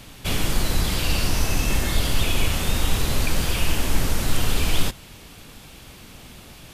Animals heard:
Black-throated Blue Warbler, Eastern Wood pewee, Red-eyed Vireo, Wood Thrush